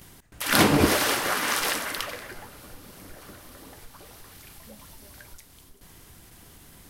Splash, Jumping, G
Raw audio of someone jumping into a swimming pool. Browse the pack for more variations.
An example of how you might credit is by putting this in the description/credits:
The sound was recorded using a "H1 Zoom recorder" on 14th August 2016.
swimming, jumping, pool, splash, jump, splosh, splashing